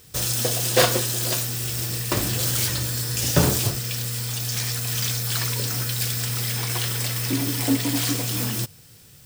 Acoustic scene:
kitchen